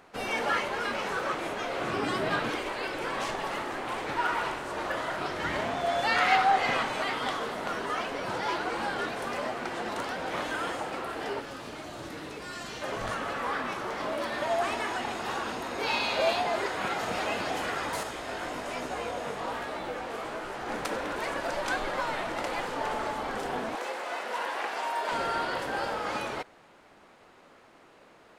Schoolyard, kids
Schoolyard, recess, ca.50 Kids, distant traffic, xy-stereo, close to Frankfurt, mic: Beyerdynamic AT 822, Recorder: M-Audio Microtrack
germany, yard